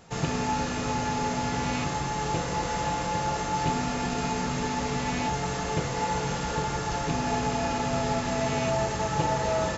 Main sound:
slide rail